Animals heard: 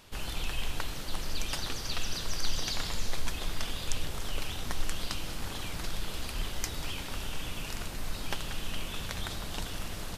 Chestnut-sided Warbler, Ovenbird, Red-eyed Vireo